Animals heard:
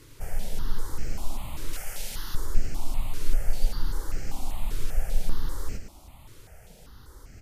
Yellow-rumped Warbler